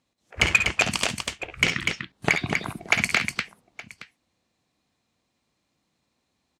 broke my wrist so I can make this sound.
Please enjoy!